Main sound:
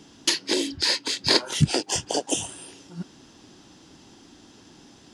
sniff